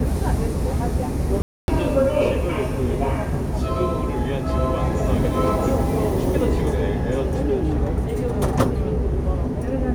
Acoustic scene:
subway station